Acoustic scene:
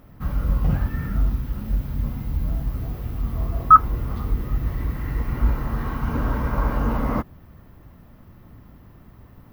residential area